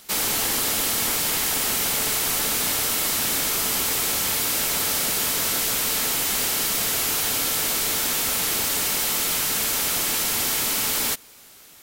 chaotic resonances that soon falls into more and more chaotic behavior.
quite a smooth chaotic noise sound.
made from 2 sine oscillator frequency modulating each other and some variable controls.
programmed in ChucK programming language.
sine, programming, sci-fi, chuck, chaos